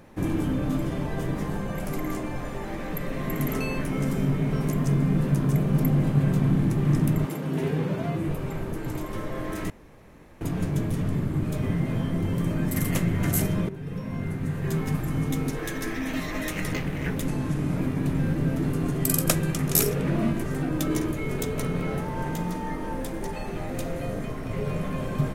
Casino - Las Vegas Slot Machines
The Casino sounds of Penny Slots, Video Poker and Keno machines inside a Las Vegas Casino.